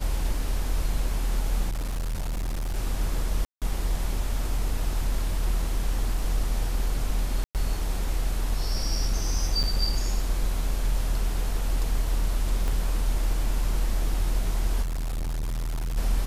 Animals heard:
Black-throated Green Warbler